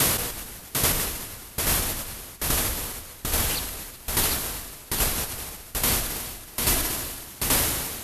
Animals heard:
House Finch